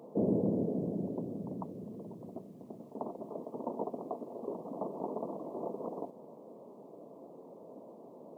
Knall19 1zu16
a systematic series: I´ve recorded the pop of a special packaging material several times with different mic settings. Then I decreased the speed of the recordings to 1/2, 1/4, 1/8 and 1/16 reaching astonishing blasting effects. An additional surprising result was the sound of the crumpling of the material which sound like a collapsing brickwall in the slower modes and the natural reverb changes from small room to big hall
crack, pop, smacker, snapper, whang